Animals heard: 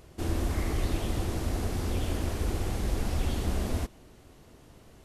Red-eyed Vireo